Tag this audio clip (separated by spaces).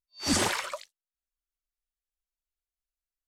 Dagger Magic Spell Swing Swish Sword Water Wizard